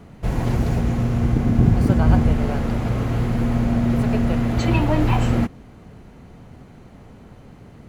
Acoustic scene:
subway